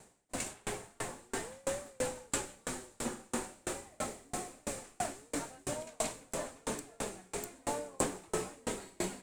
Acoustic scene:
restaurant